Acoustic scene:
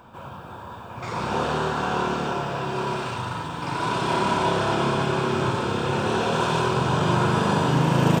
residential area